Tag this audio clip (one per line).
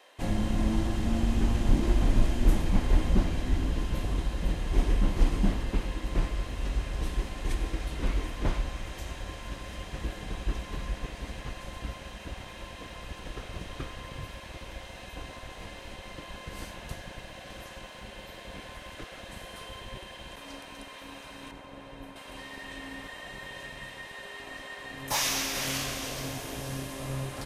station
railroad
departing
cambridge
train